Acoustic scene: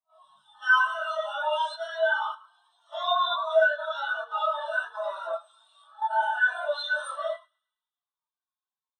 crowded indoor